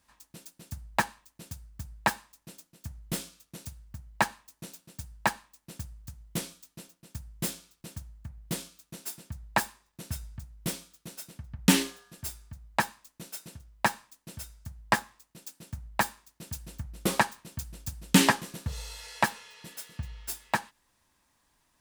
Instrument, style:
drum kit, funk